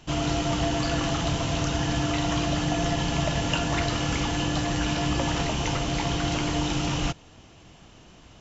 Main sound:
pump